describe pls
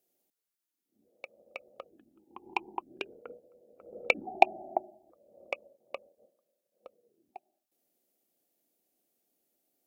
Alien Voice Crack
A little alien-speech effect we composed in Serum.